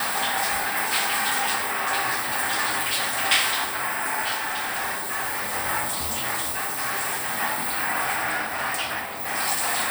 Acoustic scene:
restroom